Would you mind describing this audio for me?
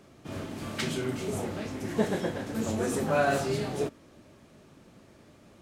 Recording of the interior of a beer shop in Paris, people talking, glass noise, jazzy background music.
Recorded using a Sound Devices 633 and two Rode NT5 in ORTF setting.
ambiance, beer, beer-shop, french, glass, paris, people, shop, talk, talking